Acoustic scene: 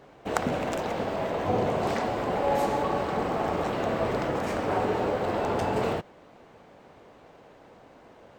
crowded indoor